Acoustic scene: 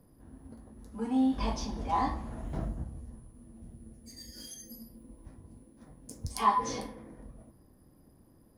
elevator